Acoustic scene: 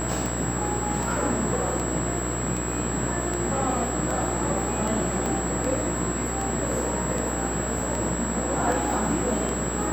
crowded indoor